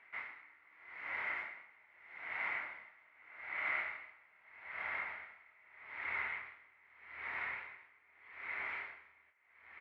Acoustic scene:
street